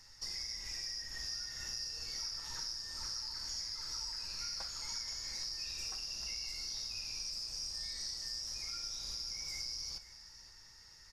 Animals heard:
Amazonian Motmot, Black-faced Antthrush, Collared Trogon, Gray Antbird, Hauxwell's Thrush, Little Tinamou, Thrush-like Wren, White-throated Toucan